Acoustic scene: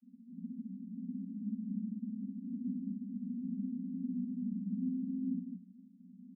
car